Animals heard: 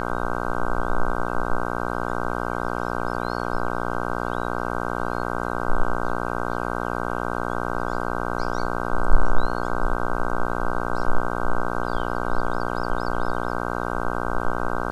Hawaii Amakihi